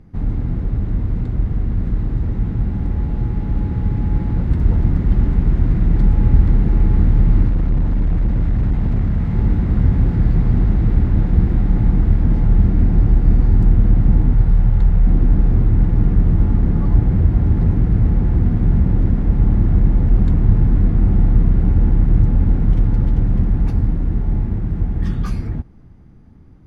Plane taking off (Scoot airlines, Boeing 787-900, Singapore-Melbourne)